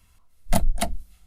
Wiper Switch Single
Mazda MX5 (Miata) Single use window wiper button